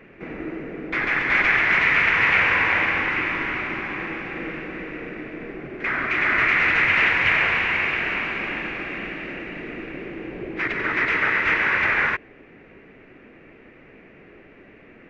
These amazing space FX thunderclap sounds were created in Ableton Live, using a signal chain involving a feedback loop.
The original sound was me clapping my hands or snapping my fingers.
The was captured by a cheap webmic, passed through a noise gate and fed into Destructonoid (a VST audio triggered synth by RunBeerRun), then the signal goes through ComputerProg (a sequenced gate VST by RunBeerRun) a flanger and a delay echo then to the sound output.
A feedback loop picks the signal up after the delay mentioned above, adds a second 100% wet delay at 4/120, feeds into DtBlkFX (set to some pitch shifting effect), then there is a gain boost and the signal is fed back to the audio input of Destructonoid.
Wonza !
RunBeerRun, signal-chain, Ableton-Live, feedback, feedbacking-loop, computerprog, feedback-loop, cheap-webmic, DtBlkFx